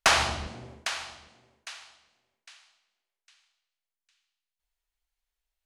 Impulse responses recorded while walking around downtown with a cap gun, a few party poppers, and the DS-40. Most have a clean (raw) version and a noise reduced version. Some have different edit versions.